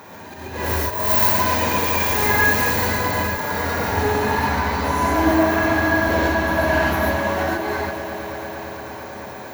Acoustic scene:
car